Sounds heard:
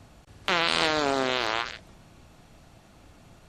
fart